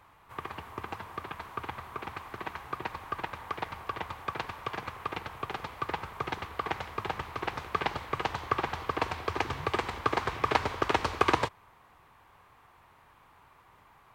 Hevonen ohi, kaviot / Horse passing by galloping on asphalt, hooves clattering
Hevonen laukkaa ohi asfaltilla, kavioiden kopsetta.
Paikka/Place: Suomi / Finland / Kitee, Sarvisaari
Aika/Date: 12.07.1982
Askeleet, Clatter, Field-recording, Finland, Finnish-Broadcasting-Company, Gallop, Galloping, Hevonen, Hooves, Horse, Kaviot, Kopse, Laukata, Laukka, Soundfx, Steps, Suomi, Tehosteet, Yle, Yleisradio